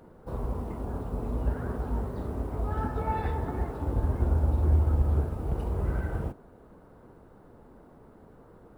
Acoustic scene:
residential area